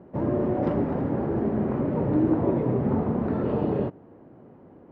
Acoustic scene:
crowded indoor